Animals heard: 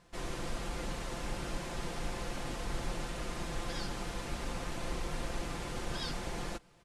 Hawaii Amakihi